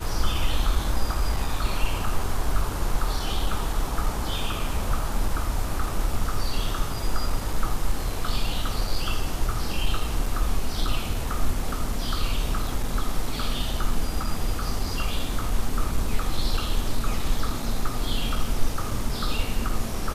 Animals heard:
Black-throated Blue Warbler, Black-throated Green Warbler, Eastern Chipmunk, Ovenbird, Red-eyed Vireo